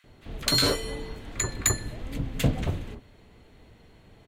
SF Cable Car (SFMT) Bell 1, then Bell 2
SF Cable Car bells ringing
San-Francisco, cable-car, bells